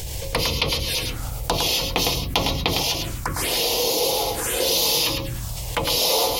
Chalk writing blackboard CsG
blackboard, writing